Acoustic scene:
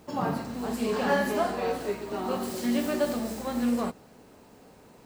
cafe